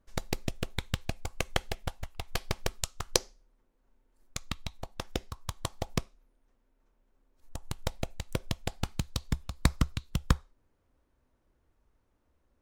excited fast clapping
fast excited clapping